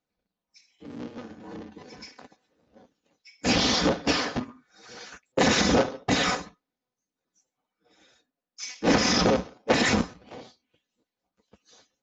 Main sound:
cough